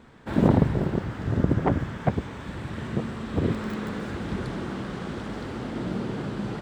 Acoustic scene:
street